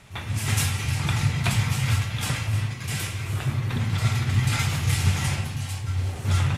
recording of a shopping cart/wagon (?)
cart, field-recording, metal